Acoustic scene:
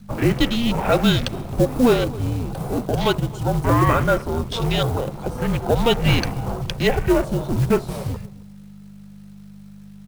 restaurant